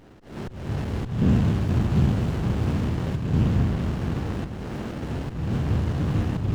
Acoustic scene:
residential area